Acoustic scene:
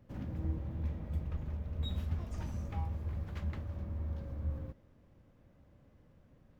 bus